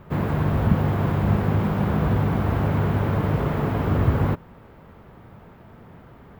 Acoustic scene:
residential area